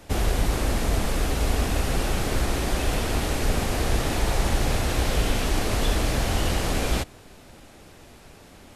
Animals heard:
Scarlet Tanager